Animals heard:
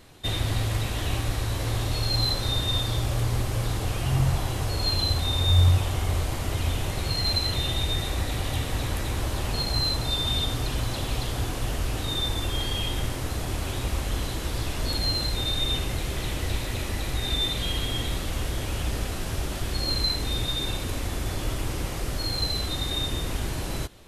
Black-capped Chickadee, Ovenbird